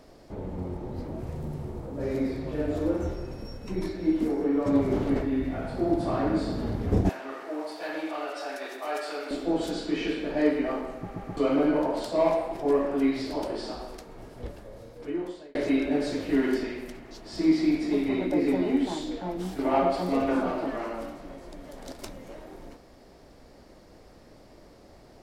130405 london victoriatubestation traininterior
interior atmo of train leaving the victoria tube station in london, heading to green park.
recorded with a zoom h-2, mics set to 90° dispersion.
underground, london, train, tube, station, field-recording, transport, public, commuter